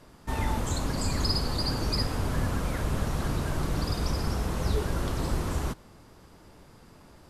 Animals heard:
Rufous-naped Wren, Tropical Kingbird